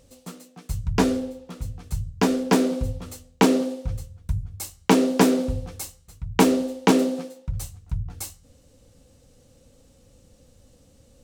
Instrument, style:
drum kit, funk